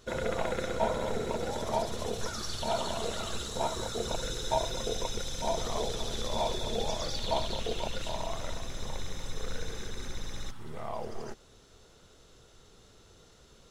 Vocal Experiment & Bird Sounds #2
Two rather strange tracks featuring looped and modified vocals (mine) and bird sounds. All sounds recorded and processed by myself.
abstract, ambient, bird, creepy, drone, effect, experimental, sounds, strange, vocal, weird